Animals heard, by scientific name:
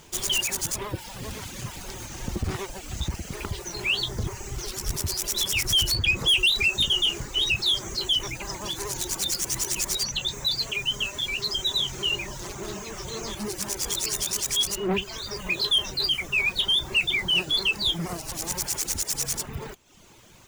Pseudochorthippus parallelus